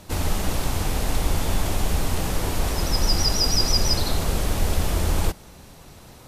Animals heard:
Yellow-rumped Warbler